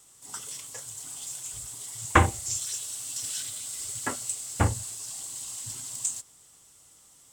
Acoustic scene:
kitchen